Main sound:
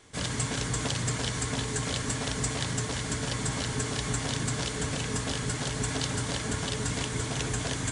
washing machine